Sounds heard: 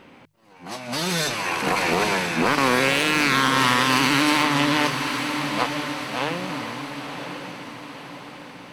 motorcycle, motor vehicle (road), vehicle